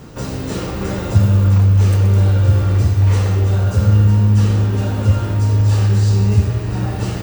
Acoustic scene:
cafe